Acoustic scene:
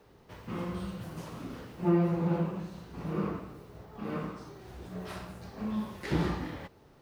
cafe